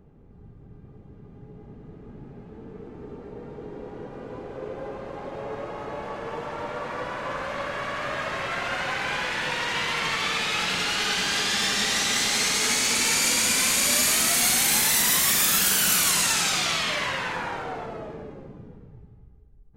Sweep (Flanging)
A white noise sweep, put through a flanger.
Riser, Sweep, Whoosh